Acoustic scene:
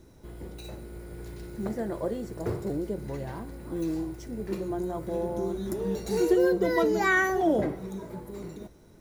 restaurant